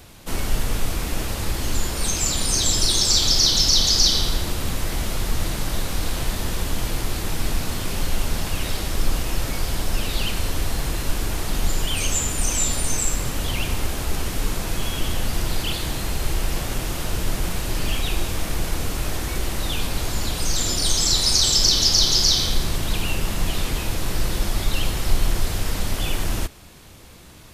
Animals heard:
Blackburnian Warbler, Eastern Wood pewee, Ovenbird, Red-eyed Vireo